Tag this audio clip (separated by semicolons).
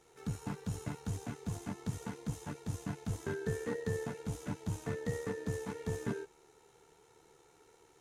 gamedev; indiedev; videogames; gaming; videogame